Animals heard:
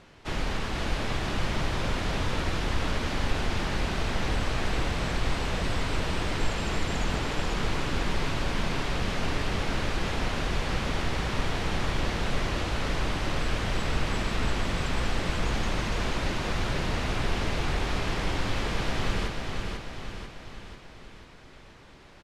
Golden-crowned Kinglet